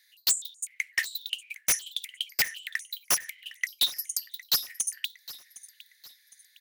Zajo Loop22 02 classic-liquified-rwrk
a few experiments processing one of the beautiful hip-hop beat uploaded by Zajo (see remix link above)
a classic liquifing filter stereo lfo over 11 semitones pitched up beat. it can be useful for dub and wet compositions